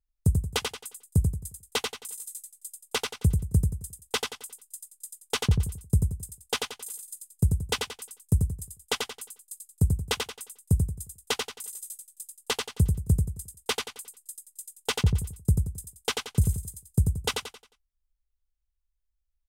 Hip-hop drum loop at 201bpm